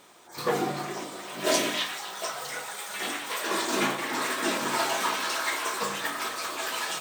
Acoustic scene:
restroom